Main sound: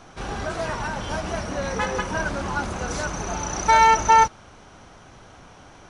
car